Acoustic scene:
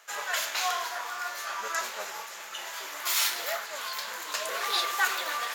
crowded indoor